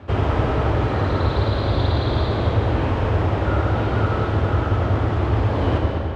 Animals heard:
American Crow, Pine Warbler, Scarlet Tanager